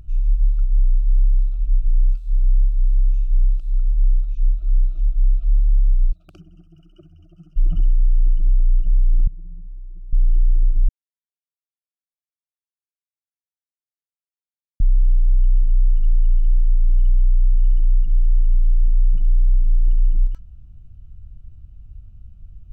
Recording ship main Engine is tricky,because the machine hall is filled by noise from a lot of diesel Engines e.g. Electric Power Whatever ou try, you cannot record to get same effects as you hear waking around on a big ship. I placed the microphone Close to thhe combustion tube system. The 38,000 HP Engine belongs to 200 meters long M/S Petunia.